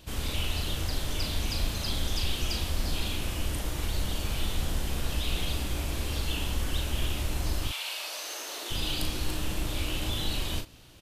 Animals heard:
Black-throated Blue Warbler, Ovenbird, Red-eyed Vireo